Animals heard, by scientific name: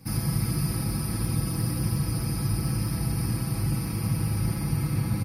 Neocicada hieroglyphica